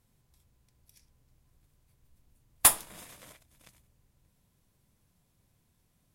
MatchStrike Pop
Field recording of a single match being lit from a matchbook and its burning and sizzling after.
burn, matchbook